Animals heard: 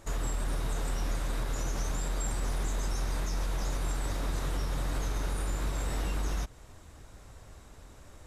Steely-vented Hummingbird